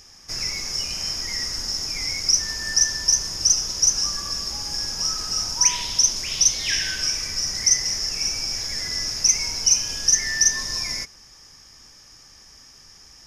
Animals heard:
Black-faced Antthrush, Gray Antbird, Hauxwell's Thrush, Screaming Piha, Thrush-like Wren, unidentified bird